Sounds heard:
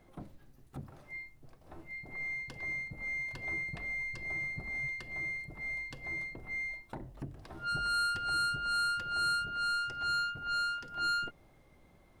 organ, keyboard (musical), musical instrument, music